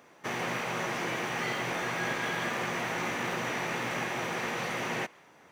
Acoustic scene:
cafe